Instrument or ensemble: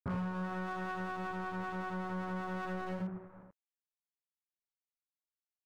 contrabass